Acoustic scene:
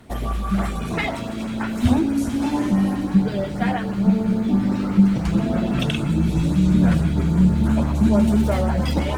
crowded indoor